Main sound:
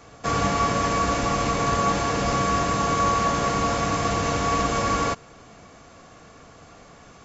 fan